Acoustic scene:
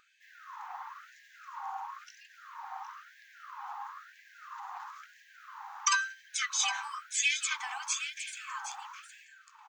car